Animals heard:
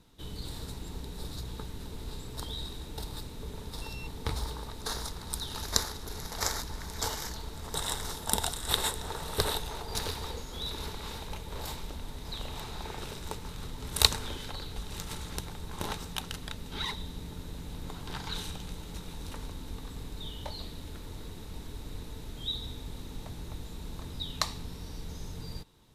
Black-throated Green Warbler, Blue-headed Vireo